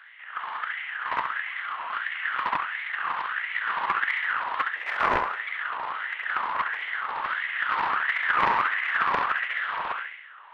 Bike On Gravel OS
Mountain-Bike Pedalling Gravel
Gravel, Mountain-Bike, Pedalling